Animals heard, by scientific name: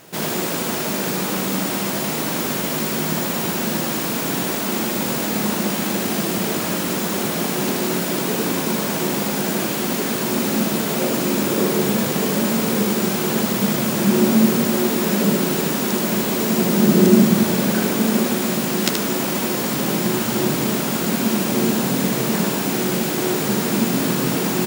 Chorthippus eisentrauti